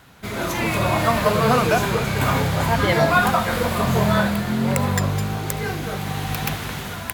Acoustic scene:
restaurant